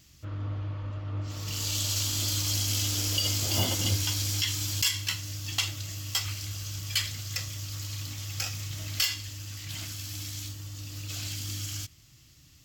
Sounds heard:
cutlery dishes, microwave, running water